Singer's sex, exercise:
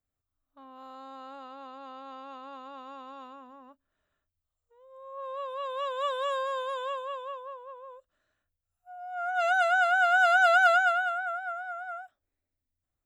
female, long tones